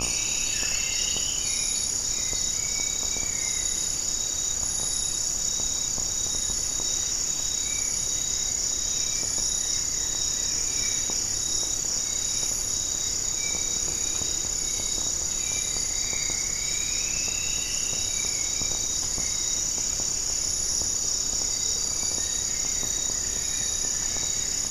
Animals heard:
Buff-throated Woodcreeper, Goeldi's Antbird, Hauxwell's Thrush, Spot-winged Antshrike, Striped Woodcreeper, Undulated Tinamou